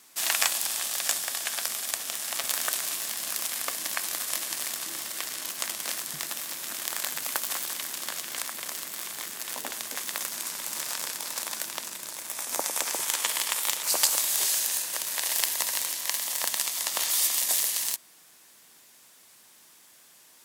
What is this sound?
Sizzle Milk burning in a pan
boil, cook, fry, frying, gas, hot, milk, oil, pot, sizzle, steam